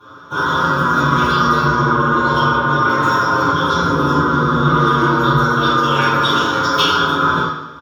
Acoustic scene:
restroom